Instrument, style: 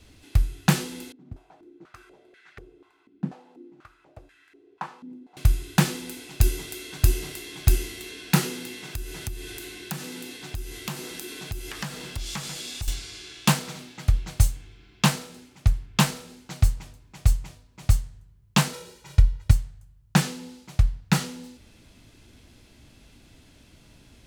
drum kit, hiphop